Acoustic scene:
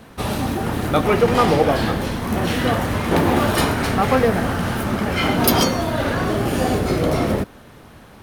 crowded indoor